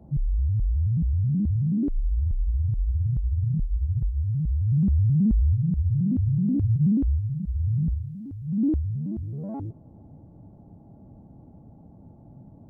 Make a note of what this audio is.
A Whole-Tone scale midi sequence via CV played by all 3 oscillators of the Arp 2600 with the filter manipulated by hand. The Pulse width of osc. 2 is controlled via an external LFO on triangle wave. The mono output fed directly to Line amp in AMEK CIB, slightly compressed and straight into Digidesign mBox